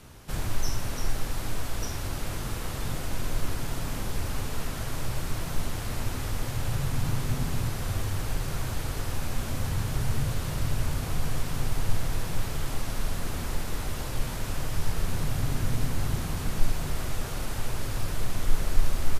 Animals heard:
Red Squirrel